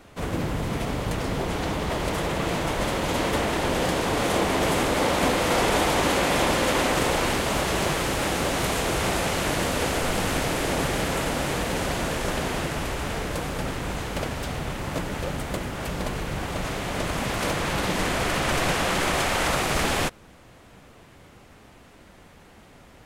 Heavy Rain - Metal Roof
Heavy rain on a metal roof.
rain, weather